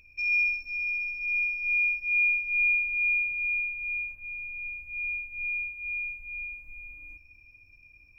Tibetan prayer bell /
Resonant peak frequency is about D#7 or 2427Hz